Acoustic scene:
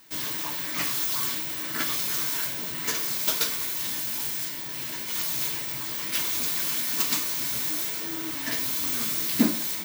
restroom